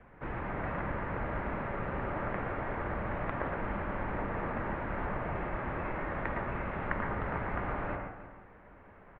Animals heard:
American Robin